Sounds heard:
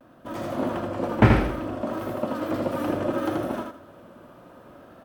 door open close